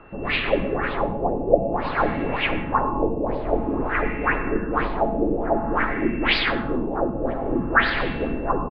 Noise Cache 5
Another weird sound made by "wah wah-ing" and echoing Audacity's noise choices.
noise, psychic, space, weird